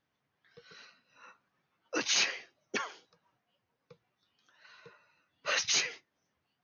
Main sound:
sneeze